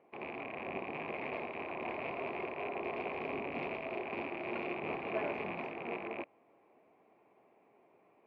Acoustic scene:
bus